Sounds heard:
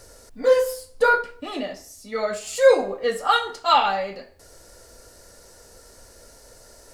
female speech and woman speaking, yell, speech, human voice, shout